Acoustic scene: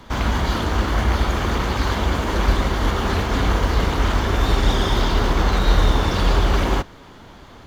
park